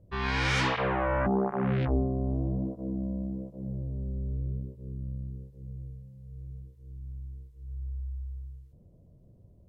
C2 Morph Bass
Recorded with Volca FM and Microbrute, processed with DOD G10 rackmount, Digitech RP80 and Ableton